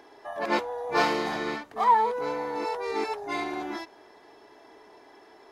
Dog singing, while accordion is being played. Voices in background. Norwegian. Tascam DR-100.